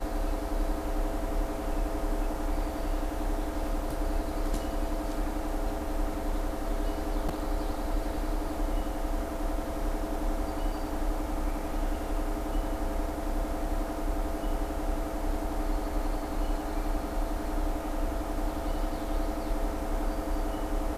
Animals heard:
American Robin, Black-throated Green Warbler, Common Yellowthroat